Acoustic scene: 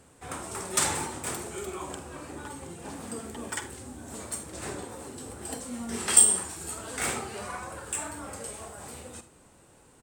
restaurant